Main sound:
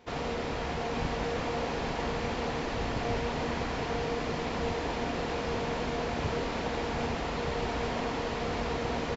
fan